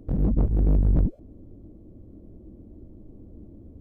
sherman cable33
I did some jamming with my Sherman Filterbank 2 an a loose cable, witch i touched. It gave a very special bass sound, sometimes sweeps, percussive and very strange plops an plucks...
cable, dc, analouge, analog, fat, sherman, ac, electro, touch, current, filterbank, noise, filter, phat